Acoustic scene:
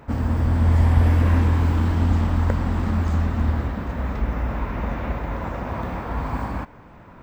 residential area